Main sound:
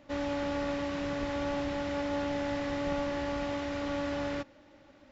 fan